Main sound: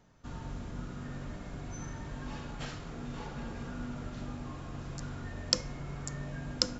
valve